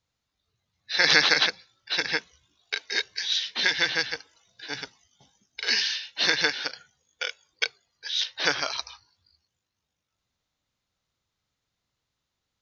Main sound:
laughter